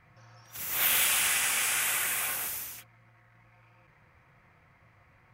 blowing through a trumpet with an open spit valve.